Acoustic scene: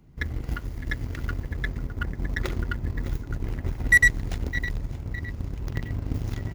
car